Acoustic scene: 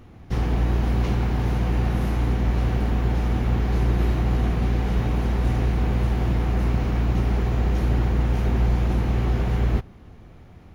subway station